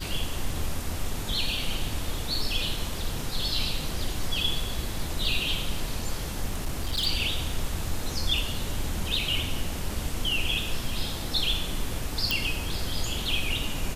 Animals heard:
Red-eyed Vireo